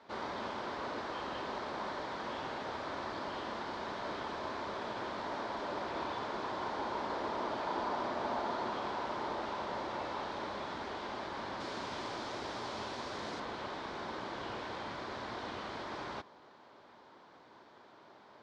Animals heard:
Red-eyed Vireo